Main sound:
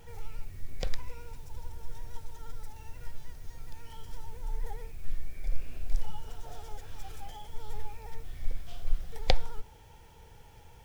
mosquito